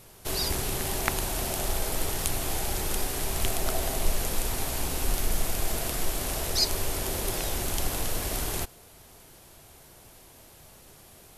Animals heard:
Hawaii Amakihi